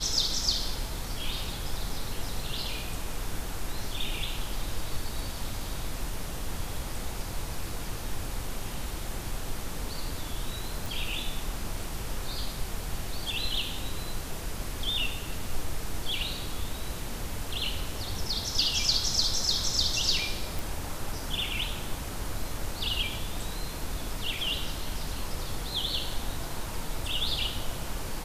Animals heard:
Black-throated Green Warbler, Eastern Wood pewee, Ovenbird, Red-eyed Vireo